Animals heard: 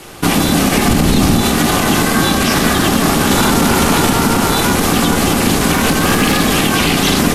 Pygmy Batis